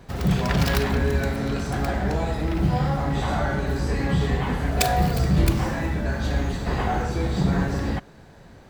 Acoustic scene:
restaurant